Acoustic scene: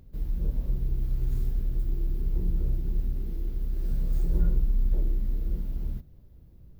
elevator